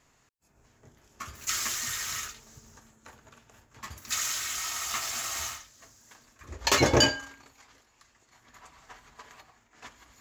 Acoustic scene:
kitchen